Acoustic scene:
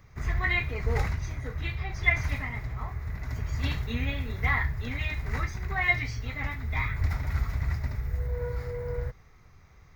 bus